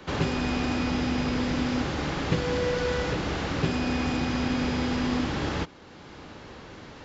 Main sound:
slide rail